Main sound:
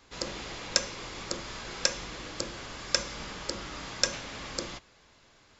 valve